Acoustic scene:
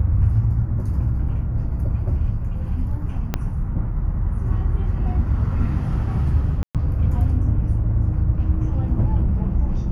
bus